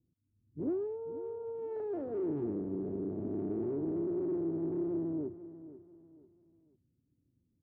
Cat Howl/Growl (2)
A hasty recording of a cat growling/howling at a rival for territory.
cats, growls, howl, animals, pet, growl, pets, growling, angry, cat, feline, animal